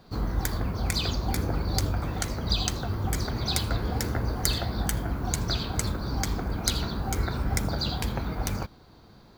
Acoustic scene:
park